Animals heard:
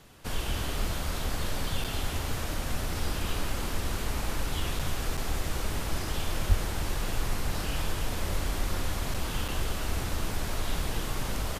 Ovenbird, Red-eyed Vireo